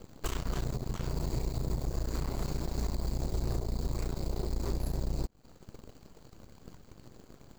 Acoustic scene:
elevator